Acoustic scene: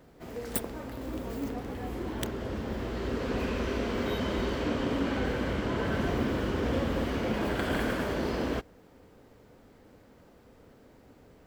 subway station